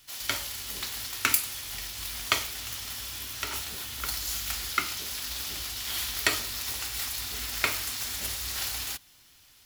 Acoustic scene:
kitchen